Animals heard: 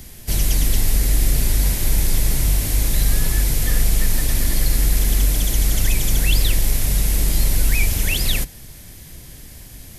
Erckel's Francolin, Hawaii Elepaio, Warbling White-eye